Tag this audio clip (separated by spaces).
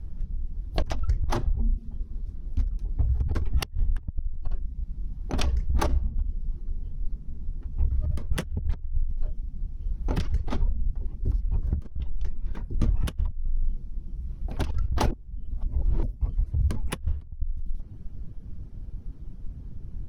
door doors handle metal open shut wood wooden